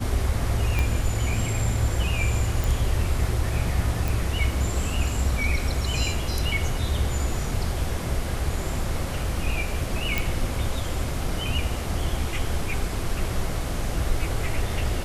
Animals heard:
American Robin, Cedar Waxwing, Common Grackle, Song Sparrow